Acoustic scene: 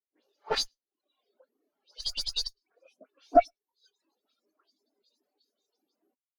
kitchen